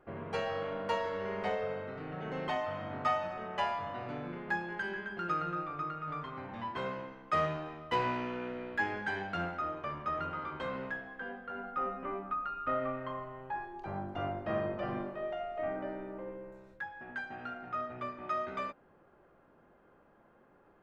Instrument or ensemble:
solo piano